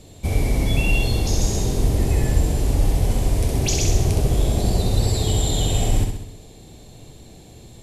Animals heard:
Cedar Waxwing, Veery, Wood Thrush